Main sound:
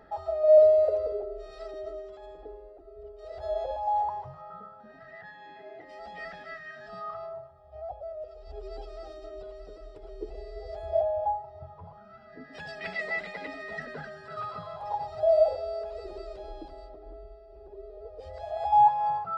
violin